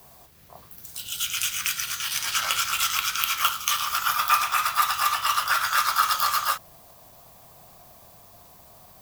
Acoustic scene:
restroom